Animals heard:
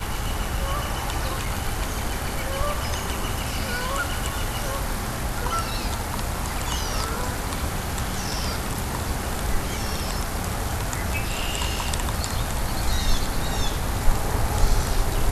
Blue Jay, Canada Goose, Gray Catbird, Northern Flicker, Red-winged Blackbird